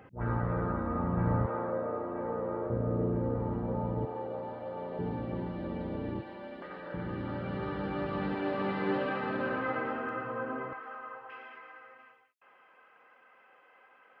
Layered pads for your sampler.Ambient, lounge, downbeat, electronica, chillout.Tempo aprox :90 bpm